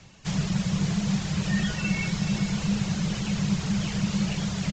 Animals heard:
Wood Thrush